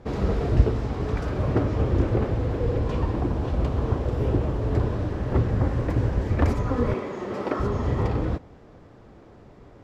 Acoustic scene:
subway station